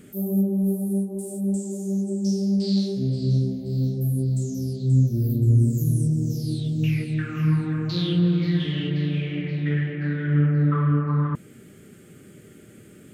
soft pad line with synth delay.
strings, techno